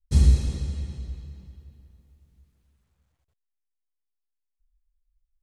A simple but effective boom kick to add tension to those euphoric breakdowns and filtering melodies
Electric-Dance-Music, Hardstyles, Drums, Electric, UK-Hardore, Crash, UK-Hardcore, Kick, Dane, Boom-Kick, EDM, Hard-Dance, Sample